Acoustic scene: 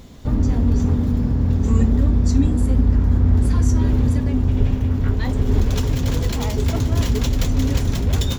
bus